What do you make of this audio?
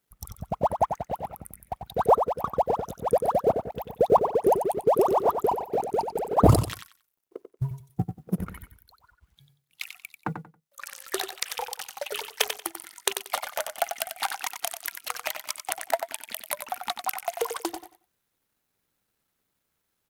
Water Bubbles and Splashes
bubble, bubbles, gurgle, liquid, splash, water